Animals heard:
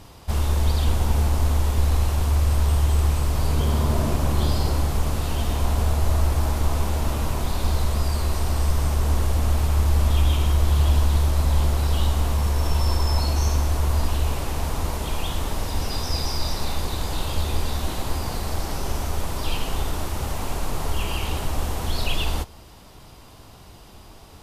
Black-throated Blue Warbler, Black-throated Green Warbler, Ovenbird, Red-eyed Vireo, Yellow-rumped Warbler